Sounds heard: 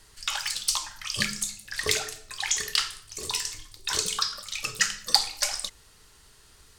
bathtub (filling or washing), water, domestic sounds and home sounds